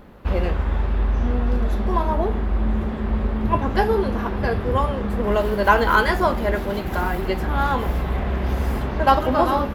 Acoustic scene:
restaurant